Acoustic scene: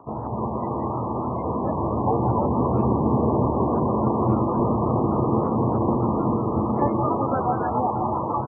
car